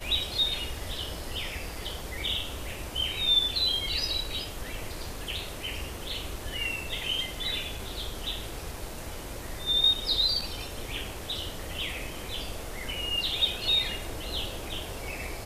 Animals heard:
Black-headed Grosbeak, Hermit Thrush, Orange-crowned Warbler